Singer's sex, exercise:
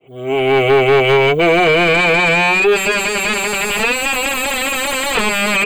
male, arpeggios